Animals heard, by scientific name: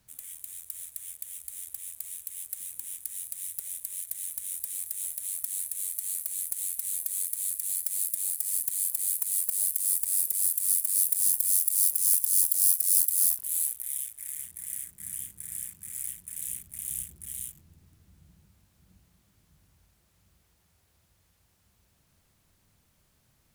Chorthippus mollis